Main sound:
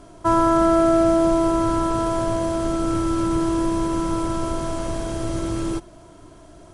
piano